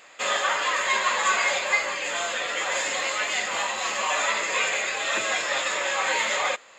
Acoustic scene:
crowded indoor